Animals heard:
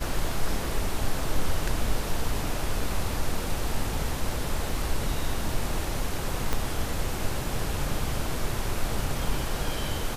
Blue Jay